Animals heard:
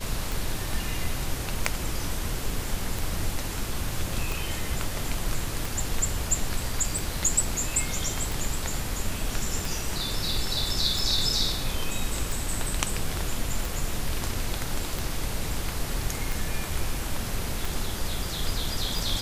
Black-throated Green Warbler, Eastern Chipmunk, Ovenbird, Wood Thrush